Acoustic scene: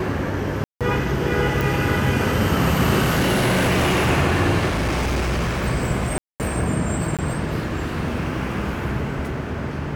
street